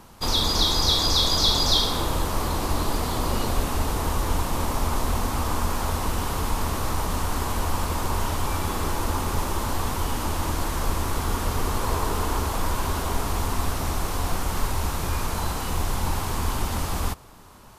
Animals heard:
Ovenbird